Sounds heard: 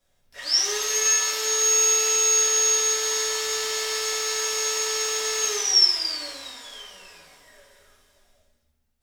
sawing, tools